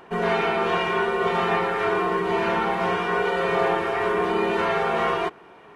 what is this
Lübeck domglocken
the bells of the lubeck cathedral in germany . the sound is a video edited to convert it in audio . recorded with a BlackBerry phone
Dom, field-recording, germany, glocken, lubeck